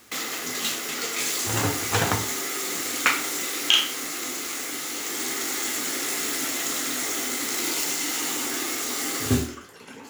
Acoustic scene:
restroom